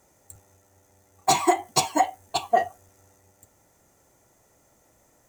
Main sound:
cough